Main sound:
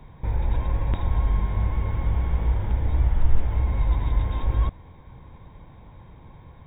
mosquito